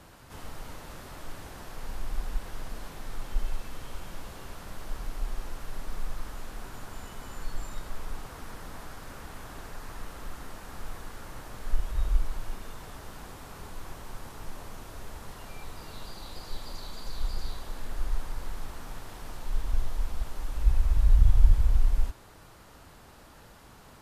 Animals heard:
Golden-crowned Kinglet, Hermit Thrush, Ovenbird